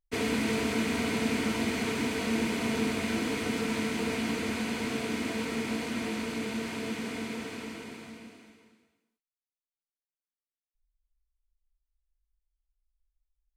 Sonido con una alta reverberación que parece generar un ambiente tenso por los tonos disonantes que genera ademas de su reverberación larga
A sound with a lot of reverb and also a dissonant sound that withthe reverbration creates a big tension